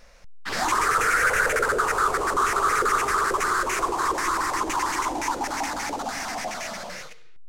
A small collection of audio clips produced on Knoppix Linux system.
I've been doodling with sounds for about 4-5 yrs. I'm no professional, just a semi-weird guy that likes to make weird sounds! LOL!